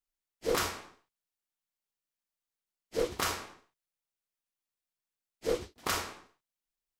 Whip Sound
attack, bruise, cowboy, foley, masochism, masochistic, model, pain, pain-giving, pleasure, punish, punishment, rome, sadism, sadistic, skin, slave, sm, smack, torture, west, whip, wild